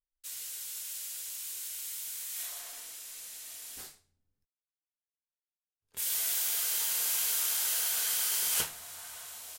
Using a plasma cutter to cut a metal plate in pieces.